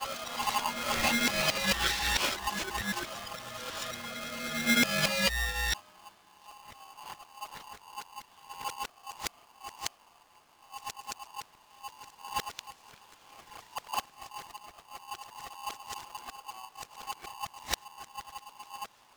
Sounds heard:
keyboard typing, phone ringing